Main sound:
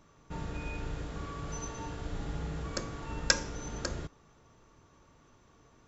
valve